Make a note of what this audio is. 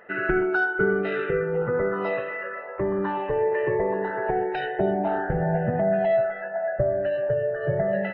Piano Ambiance 7
beep, Sample, dance, bop, electronica, sound, music, beat, track, loops, loop, song, Manipulated, created